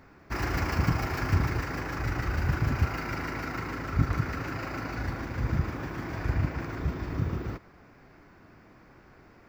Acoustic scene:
residential area